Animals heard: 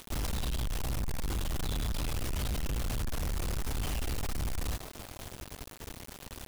Red-eyed Vireo